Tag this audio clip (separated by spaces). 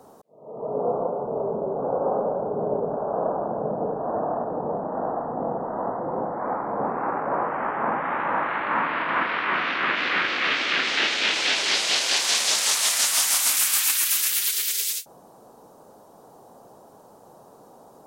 abstract digital effect electronic fade fade-in future fx modulation noise pitch riser sci-fi sfx sound-design sound-effect sounddesign soundeffect uplift